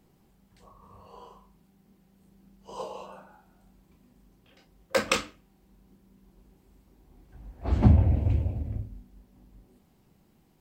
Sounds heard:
light switch, wardrobe drawer open close